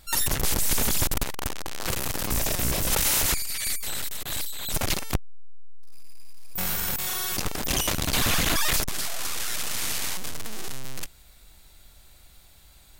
ig4icd32
created by importing raw data into sony sound forge and then re-exporting as an audio file.
glitches, harsh